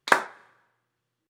Guillotine blade opening and closing. 10 cm away from micro.